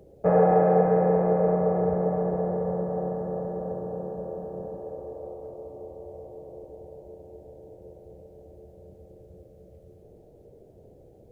Single hit on an old Zildjian crash cymbal, recorded with a stereo pair of AKG C414 XLII's.